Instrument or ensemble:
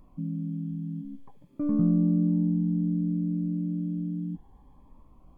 electric guitar